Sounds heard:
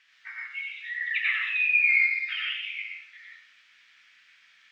bird, wild animals, animal